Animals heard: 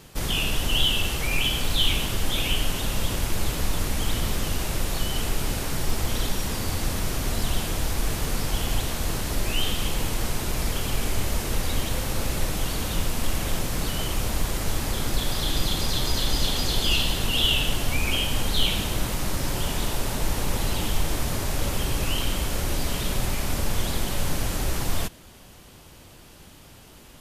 Ovenbird, Red-eyed Vireo, Scarlet Tanager